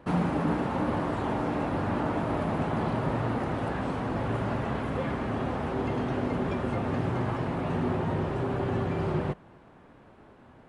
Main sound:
bus